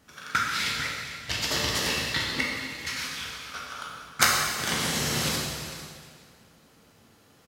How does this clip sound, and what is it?
Lighting a match. Cleaned with floorfish.